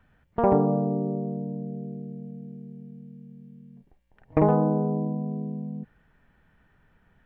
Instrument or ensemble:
electric guitar